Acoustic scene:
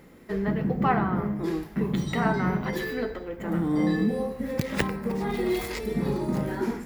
cafe